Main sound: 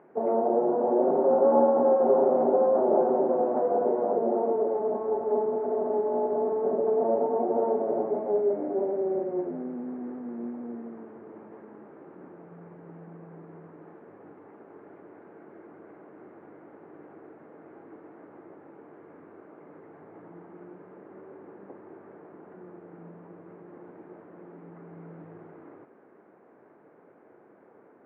wind